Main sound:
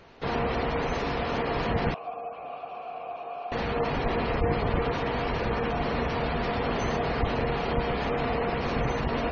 fan